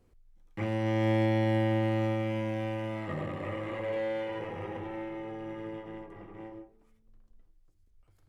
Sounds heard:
bowed string instrument, musical instrument, music